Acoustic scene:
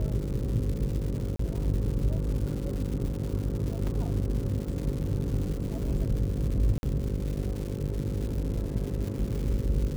car